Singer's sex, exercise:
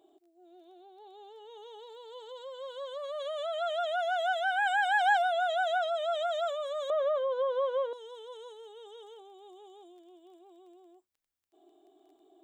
female, scales